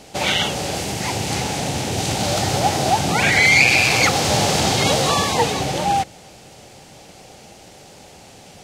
OCEAN Large beach with medium crowd
Large beach atmosphere with some crowd
ocean, coast, seaside, shore, sea, water, atlantic, crowd, beach, waves, wave